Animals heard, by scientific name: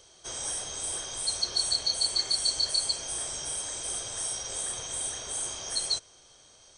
Leptodactylus notoaktites